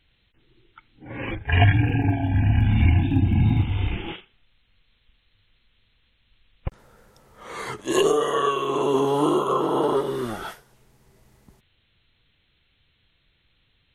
Orc Growl with Raw recording
An Orc like growl for fantasy creatures. This file includes my raw vocal recording to work with as well. Enjoy ;)
Roar, Creature, Horror, Monster, Orc, Zombie, Snarl, Growl, Fantasy, Animal